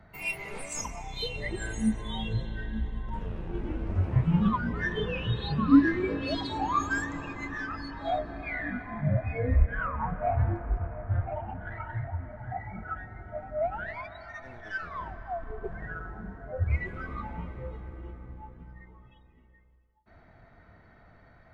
Spectral Fragment of Speech
An overtone rich fragment of phased spectral material, told by an idiot, signifying nothing. (Sound and fury to follow)
abstract, electronic, flanging, fragment, FX, overtone, phasing, spectral, sweep